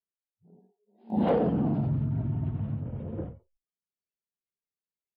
A cool roar I created with a leopard roar and a human sneeze.
dinosaur, dino, roar, creature, monster